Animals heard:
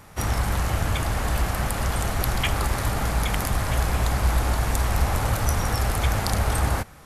Red-winged Blackbird